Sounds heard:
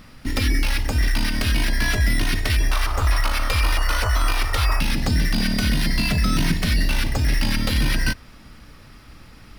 drum kit, percussion, musical instrument, music